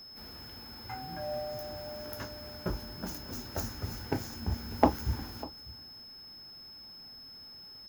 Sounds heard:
bell ringing, footsteps